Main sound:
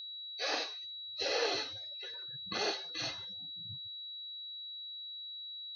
sniff